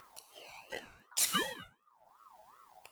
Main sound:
sneeze